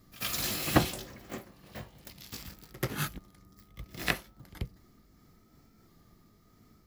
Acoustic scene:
kitchen